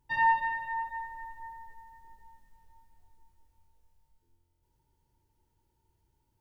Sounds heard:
piano, keyboard (musical), musical instrument, music